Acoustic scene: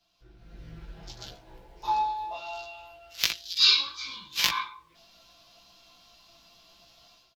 elevator